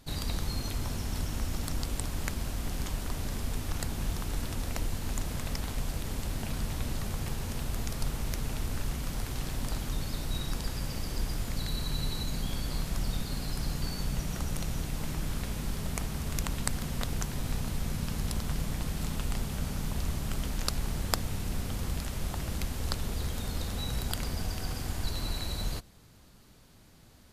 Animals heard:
Winter Wren